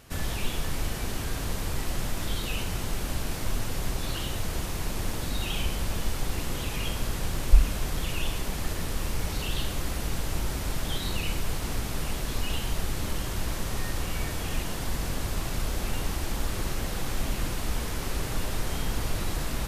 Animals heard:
Hermit Thrush, Red-eyed Vireo